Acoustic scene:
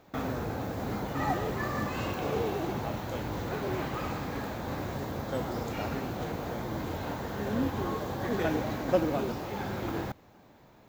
park